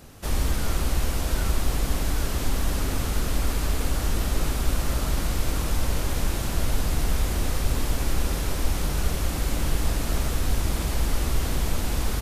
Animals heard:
American Crow